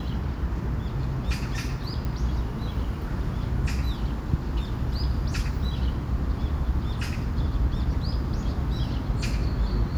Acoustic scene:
park